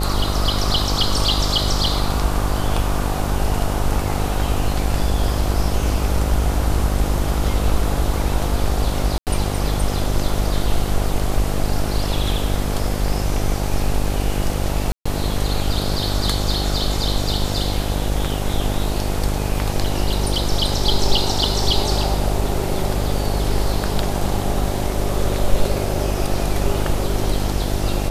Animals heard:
American Robin, Black-throated Blue Warbler, Mourning Warbler, Ovenbird, Red-eyed Vireo